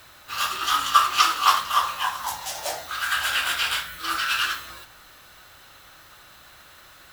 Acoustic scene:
restroom